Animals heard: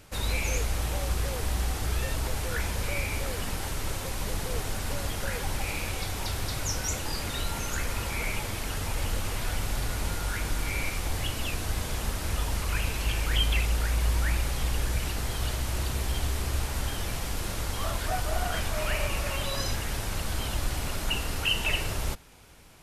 Common Bulbul, Gray-backed Camaroptera, Slate-colored Boubou